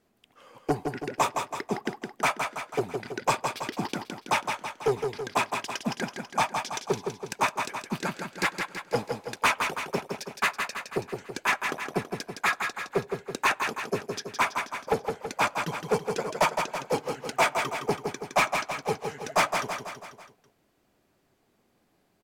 Tribal-esque percussion beat. Strange chanting/breathing beat - all done with my vocals, no processing.